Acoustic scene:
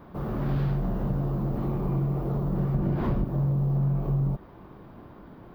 elevator